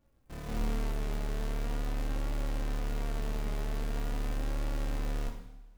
TX81z Home Base D1
This is a raw wave multi-sample created with a Yamaha TX81z FM synthesizer. It is a dirty sort of bass sound which is gritty at the start and gets rounder at the end. The file is looped correctly so it will play in your favorite sampler/sample player. The filename contains which root note it should be assigned to. This is primarily a bass sound with notes from C1 to D2.